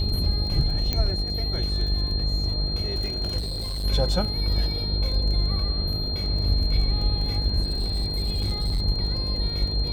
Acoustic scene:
car